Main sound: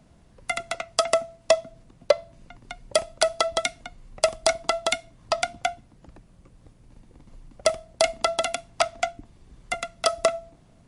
violin